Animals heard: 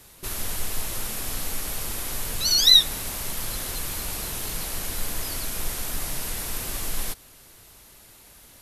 Hawaii Amakihi